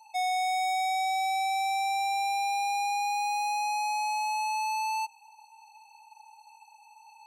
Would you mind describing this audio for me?
sq2chirp
chirp, squarewave